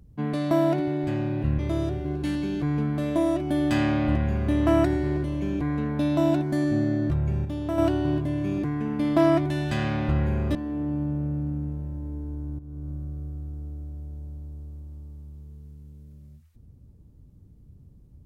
Acoustic D Major picking 80bpm
Taylor acoustic guitar direct to desk.